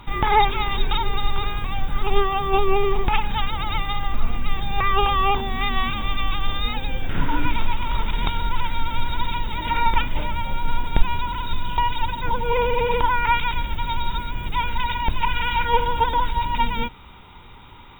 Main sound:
mosquito